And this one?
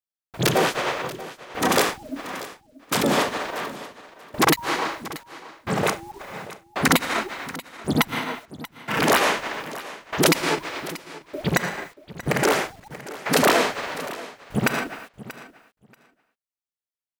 starObject Snats
Careless asteroid whispers in the dark (of space).
abstract, atonal, effect, experimental, fx, laser, lazer, resonant, sci-fi, sfx, sound-design, sound-effect, space, synth